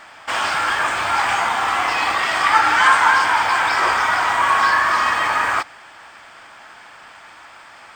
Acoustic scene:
residential area